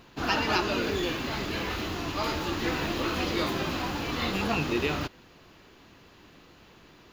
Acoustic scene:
crowded indoor